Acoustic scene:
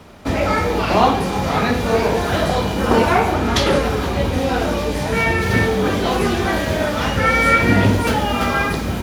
cafe